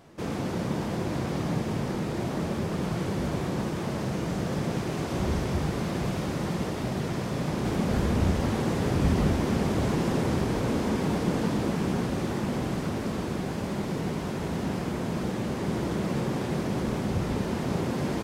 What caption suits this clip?
Wind Through Trees
Recorded on a Zoom H4n with a shotgun microphone protected by a Rycote Cyclone wind-shield. The wind was blowing strongly through a small copse. This was in November and there were very few leaves left on the trees.
field-recording, nature, ambient-sound